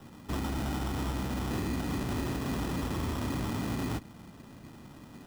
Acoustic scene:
street